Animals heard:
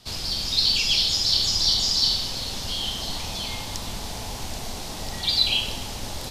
Ovenbird, Red-eyed Vireo